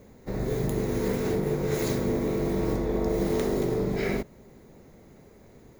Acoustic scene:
elevator